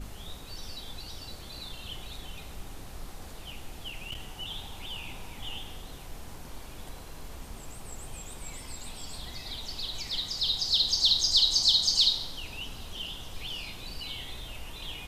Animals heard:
Black-and-white Warbler, Ovenbird, Scarlet Tanager, Veery